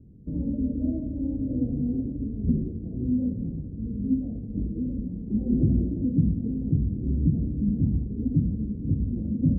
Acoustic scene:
cafe